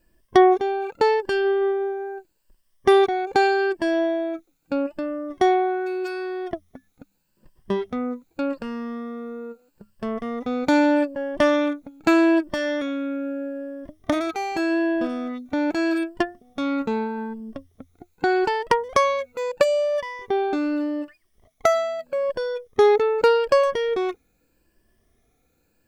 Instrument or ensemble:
acoustic guitar